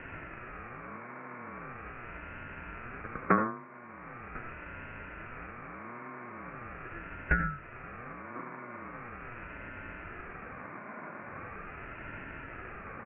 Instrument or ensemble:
electric guitar